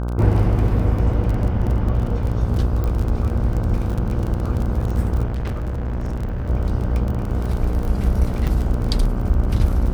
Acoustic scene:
car